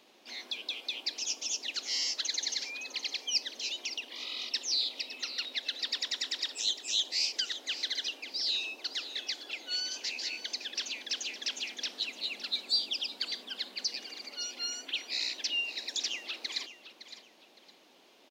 20060607.bird.gone.nuts
a bird singing like crazy and in a hurry. Don't know which species, but each time I listen to this song it makes me laugh. Recorded in Pine woodland near Hinojos, Huelva (South Spain). Sennheiser ME66 > Shure FP24 > iRiver H120(rockbox) / un pájaro que canta como loco y con muchísima prisa. Me troncho cada vez que lo oigo
birds, donana, environmental-sounds-research, field-recording, forest, nature, spring